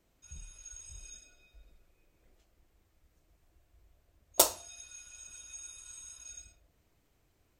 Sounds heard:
bell ringing, light switch